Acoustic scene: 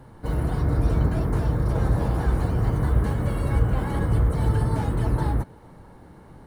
car